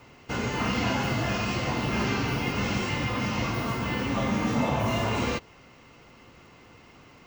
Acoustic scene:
crowded indoor